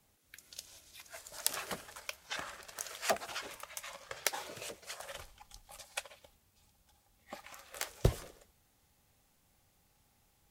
Recorded with a Behringer B-1, this is the sound of an old book being handled.